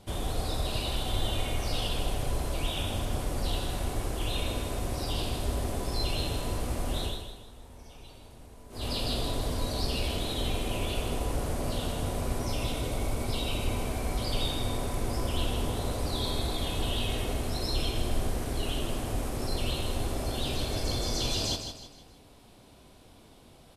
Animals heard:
Ovenbird, Red-eyed Vireo, Veery